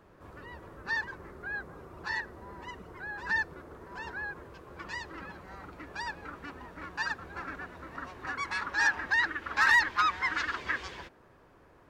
geese overhead 03feb2010
Recorded February 3rd, 2010, just after sunset.
california, geese, sherman-island